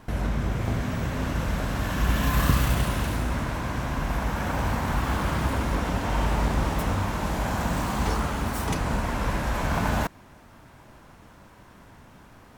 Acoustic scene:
street